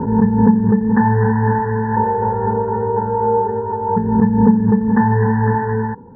120 Distressed Break
A heavily processed sound that works good as a break
120bpm, metallic, loop, atmospheric, rhythmic, processed, electronic, break